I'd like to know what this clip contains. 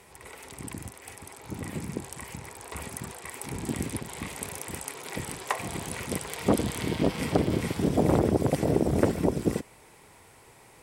Bike On Concrete OS
Mountain-Bike Pedalling Concrete
Concrete, Pedalling, Mountain-Bike